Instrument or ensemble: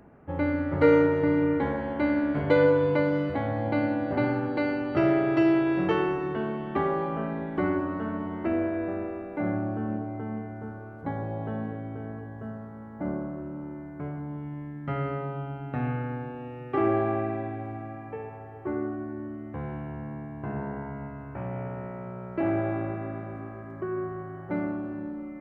solo piano